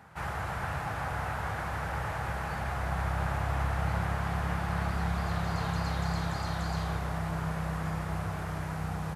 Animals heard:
Ovenbird